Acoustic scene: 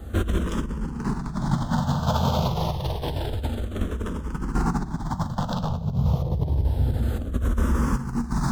street